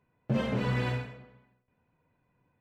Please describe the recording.
Stereotypical drama sounds. THE classic two are Dramatic_1 and Dramatic_2 in this series.
dramatic, film, cinema, orchestral, movie, suspense, cinematic, tension, drama